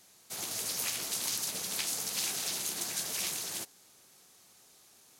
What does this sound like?
A recording of rain falling on concrete.